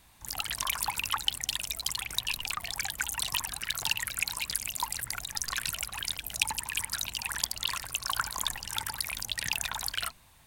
Enjoy this wonderful, clear winter creek....recorded deep in the woods on a cold December day.
ambience, cool, field-recordings, forest, nature, water